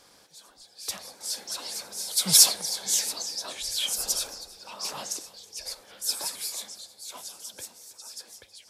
whispers-supernatural
overlayed whispers with moderate echo and delay. enjoy.